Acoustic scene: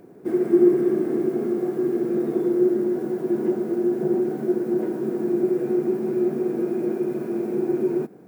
subway